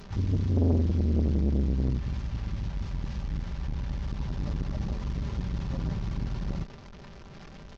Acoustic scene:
bus